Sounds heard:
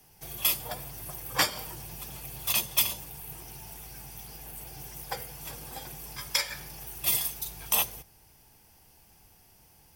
cutlery dishes, running water